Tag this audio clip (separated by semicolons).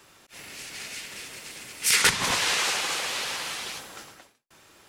blast; cannon; fizzing; fuse